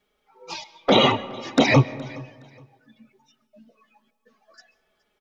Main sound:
cough